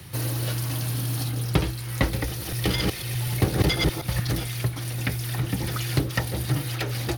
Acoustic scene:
kitchen